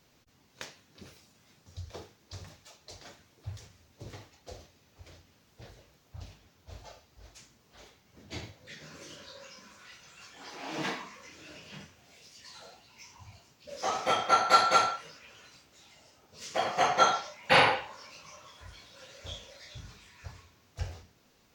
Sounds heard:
cutlery dishes, footsteps, running water, wardrobe drawer open close